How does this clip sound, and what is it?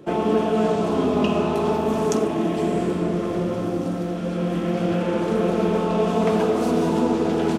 21 08 08-19 00-Coro monjes montserrat
A very nice present to all the visitors of the Moreneta’s Monatery: a choir of fifteen monks singing with a little church organ. Their voices, very good synchronized, solemn, filled sound, and we can’t distinguish the real ones, from the reverberated ones. From time to time, some tourists move around making noises: clothes brushing, some voices, babies crying, coughs, some camera flashing, hits at the stairs, some door opening… But at the end, and above all this kind of noises, the solemn sing of the monks wins the battle and all we hear is that king of lullaby that wrap us up and fills the soundscape.
barcelona, monks, montserrat, singing, spain